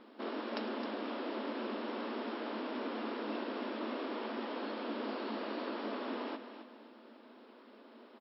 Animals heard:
Black-throated Blue Warbler